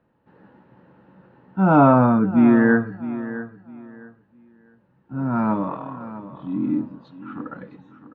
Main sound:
sigh